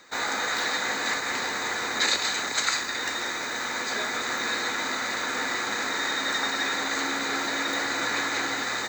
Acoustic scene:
bus